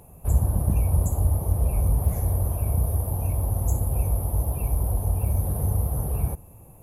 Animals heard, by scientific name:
Neoconocephalus triops